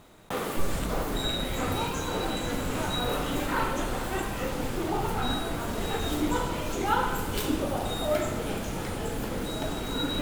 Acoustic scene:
subway station